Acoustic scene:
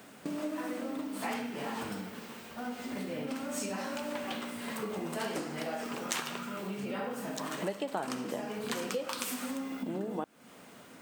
crowded indoor